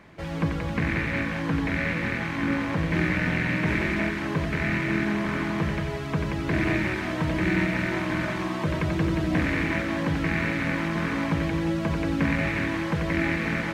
Simple, sad chords with an ambient drum pattern accompanying.
I created this with Logic Pro X and a basic soft synth that come with the software. The drums have some effects from Fabfilter's "Timeless" plugin, and also some distortion, but nothing too fancy.